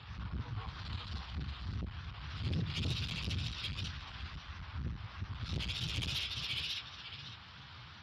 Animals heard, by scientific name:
Pseudochorthippus parallelus